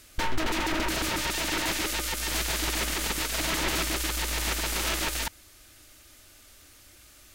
Some Djembe samples distorted